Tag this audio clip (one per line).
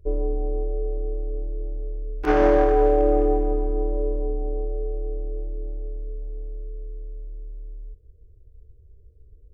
four-bell-strikes
four-oclock
large-bell
tollbell
4-bell-strikes
big-ben